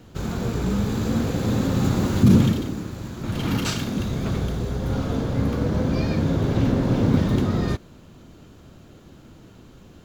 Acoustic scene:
bus